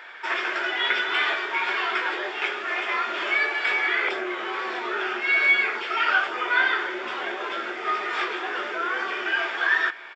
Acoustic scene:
park